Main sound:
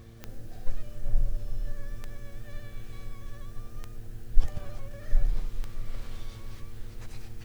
mosquito